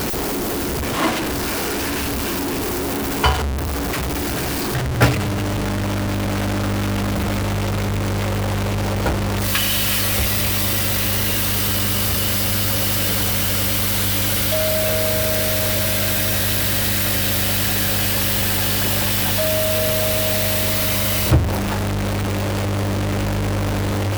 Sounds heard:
bell ringing, cutlery dishes, microwave, running water